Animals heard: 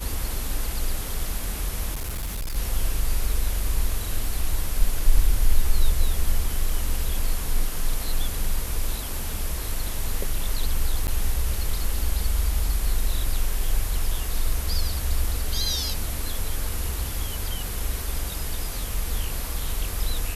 Eurasian Skylark, Hawaii Amakihi, Warbling White-eye